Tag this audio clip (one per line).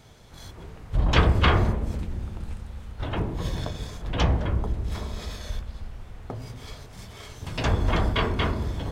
brick
fx
metal
sound
strange